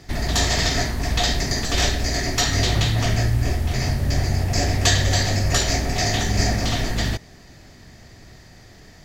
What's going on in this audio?
radiator noise
This was recorded in a small warehouse studio while the radiator was heating up the space. Used a Zoom H2. Very chaotic and noisy; interesting.